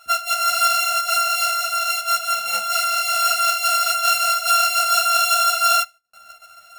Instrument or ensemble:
harmonica-hohner-super